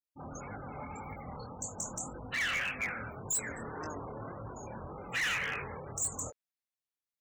Red-billed Chough (Pyrrhocorax pyrrhocorax) calling, other birds (Great Tit), bleating goats and buzzing insects in background. Sennheiser MKH60 + MKH30 into Shure FP24 preamp, Olympus LS10 recorder. Recorded at the Sierra de Grazalema, Cadiz (S Spain) near a place known as 'Salto del Cabrero'
mountain, ambiance, bleating, goat, nature, field-recording, chough, insects